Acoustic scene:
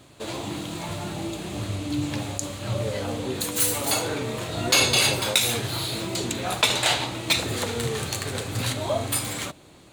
restaurant